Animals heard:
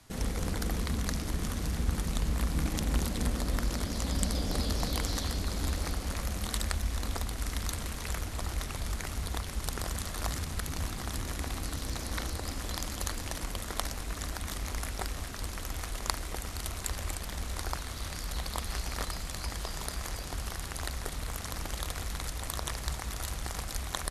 American Goldfinch, Ovenbird